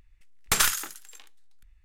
Glass Smash
The sound of glass being shattered by a hammer.